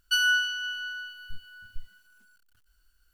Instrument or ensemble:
psaltery